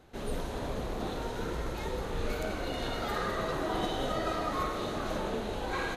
museum atmos
General atmosphere recorded in the National Museum of Scotland, Edinburgh.
Recorded on a Sharp Mini disc recorder and an Audio Technica ART25 Stereo Mic
ambience, atmos, hall, museum, people